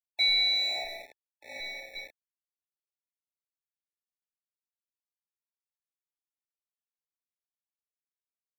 Triangle, 4'', Hard Hit, A
Raw audio of a single hit on a "4 inch (10cm) triangle" using a hard metal beater.
An example of how you might credit is by putting this in the description/credits:
The sound was recorded using a "H1 Zoom recorder" on 13th September 2016.